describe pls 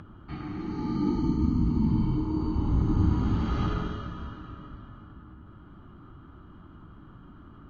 Sort of an unearthly drone, with a bit of a growl near the end.
scary, drone, unearthly, creepy